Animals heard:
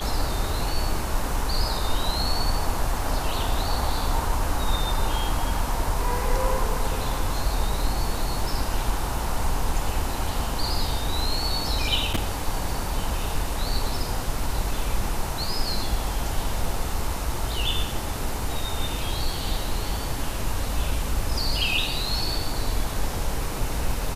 Black-capped Chickadee, Black-throated Green Warbler, Eastern Phoebe, Eastern Wood pewee, Red-eyed Vireo